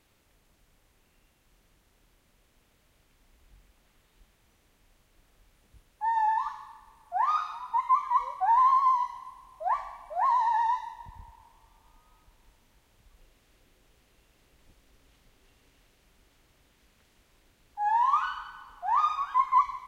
Gibbons-Kao Yai National Park
Family of White-Handed Gibbons, recorded in Kao Yai National Park, Thailand.
Thai, Kao-Yai-National-Park, Kao, Yai, nature, rain, tree, field-recording, Hylobates, gibbon, natural, tropical, primate, ape, hoot, monkey, jungle, beast, tropic, call, Park, Thailand, forest, lar, White-handed-gibbon, National, trek, animal